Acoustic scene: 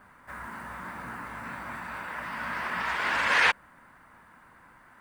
street